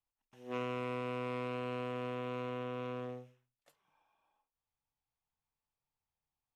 Sax Tenor - B2 - bad-attack bad-timbre bad-richness
Part of the Good-sounds dataset of monophonic instrumental sounds.
instrument::sax_tenor
note::B
octave::2
midi note::35
good-sounds-id::5239
Intentionally played as an example of bad-attack bad-timbre bad-richness